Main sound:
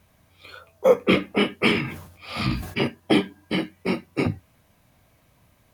throat clearing